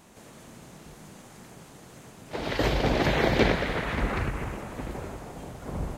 Bunyi no.9 petir hujan outdoor
field-recording, lightning, nature, rain, thunder, weather